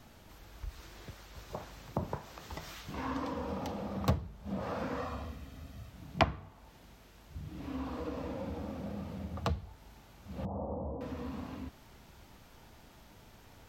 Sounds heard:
wardrobe drawer open close